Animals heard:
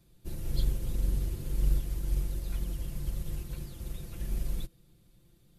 Erckel's Francolin, Eurasian Skylark, Hawaii Amakihi, Warbling White-eye